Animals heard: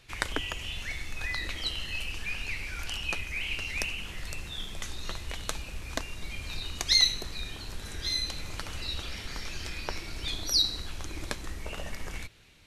Chinese Hwamei, Hawaii Amakihi